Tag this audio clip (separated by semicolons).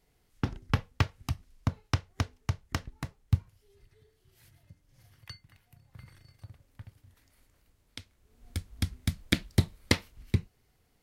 sonicsnaps; rennes; france; lapoterie